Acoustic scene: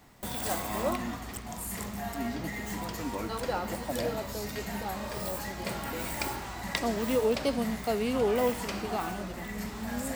restaurant